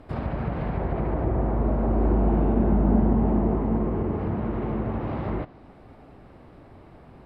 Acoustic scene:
residential area